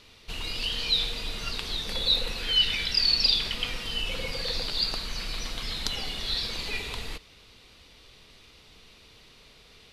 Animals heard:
Apapane